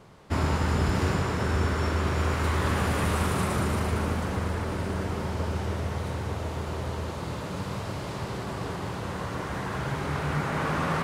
Car passes Medium
recorded on a Sony PCM D50